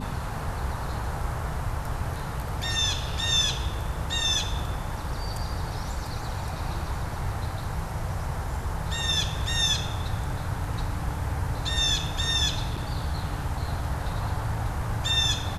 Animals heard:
Blue Jay, Swamp Sparrow